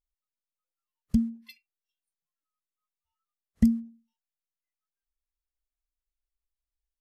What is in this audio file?
open whiskey bottle
A whiskey bottle being opened.
Recorded with a Zoom h1.
whiskey, bottle, open